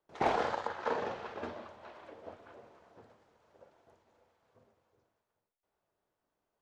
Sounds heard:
thunder, thunderstorm